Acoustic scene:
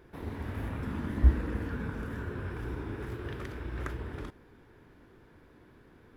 residential area